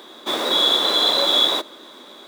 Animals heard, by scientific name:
Oecanthus pellucens